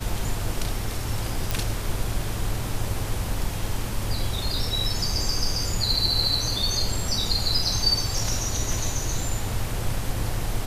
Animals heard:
Black-throated Green Warbler, Ovenbird, Winter Wren